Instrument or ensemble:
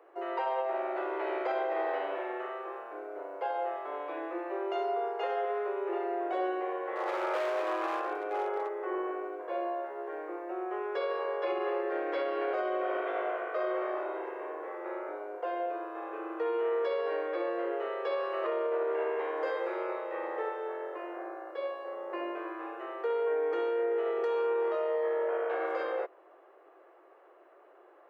solo piano